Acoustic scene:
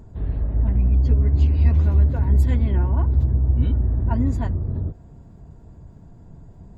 car